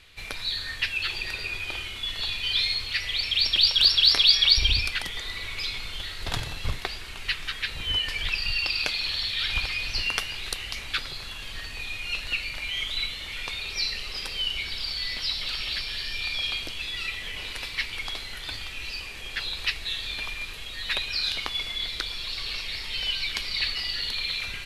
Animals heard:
Apapane, Hawaii Amakihi, Iiwi